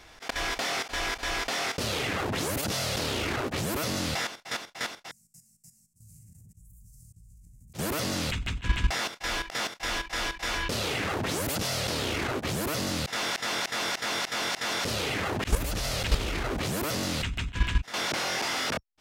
Guitar synth vst from Slayer 2 VST, using a amp modeller VST (crunch ohm i believe), and coldfire distortion VST, used dblue's Glitch VST, FL7XXL used as a VST host. made this for a pile of samples i've given out for projects and nothing has come out of them, so i'm giving it out to everyone and anyone now. 100 BPM. supposed to be the beginning of the loop sequences i made. rendered it all as one loop in case I forgot any samples as one-shots